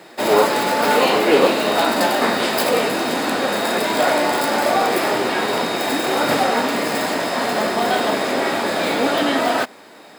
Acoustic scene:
crowded indoor